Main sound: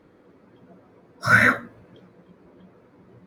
throat clearing